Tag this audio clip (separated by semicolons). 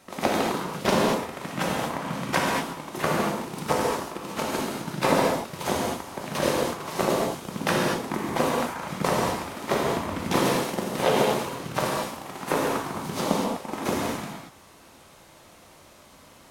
footsteps; snow; walking